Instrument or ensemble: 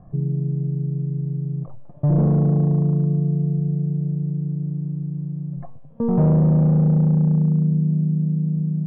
electric guitar